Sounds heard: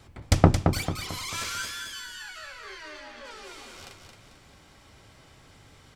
squeak, door, domestic sounds and home sounds